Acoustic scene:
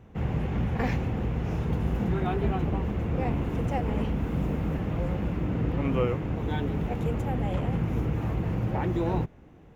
subway